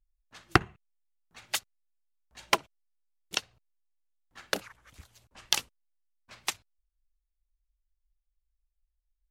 Impact Melon with target
Shooting a melon with a longbow, more of the target can be heard in this one.